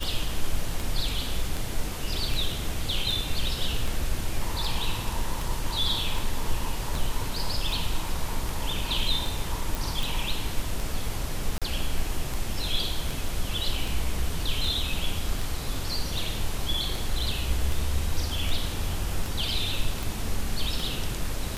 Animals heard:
Blue-headed Vireo, Red-eyed Vireo, Yellow-bellied Sapsucker